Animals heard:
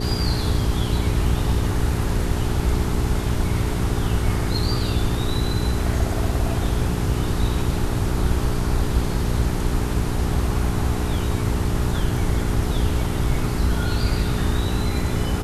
Eastern Wood-Pewee, Northern Cardinal, unidentified bird